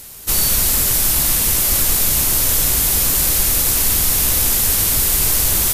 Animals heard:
Black-throated Green Warbler